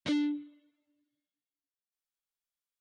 Dist sng D 4th str 12th frt pm
D (4th) string, on the 12th fret. Palm mute.
distortion, guitar, guitar-notes, distorted-guitar